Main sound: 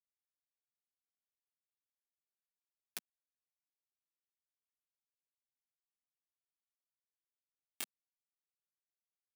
bell